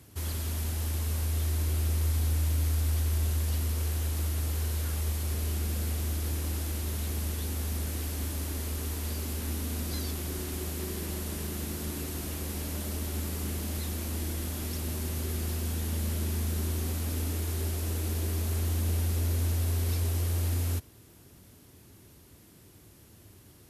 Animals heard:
Hawaii Amakihi